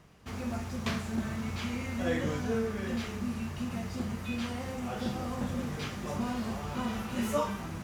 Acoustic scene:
cafe